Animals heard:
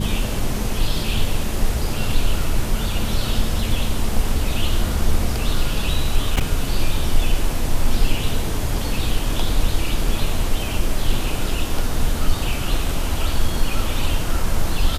Red-eyed Vireo